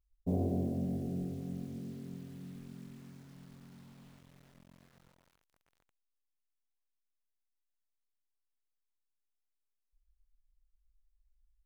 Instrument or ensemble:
timpani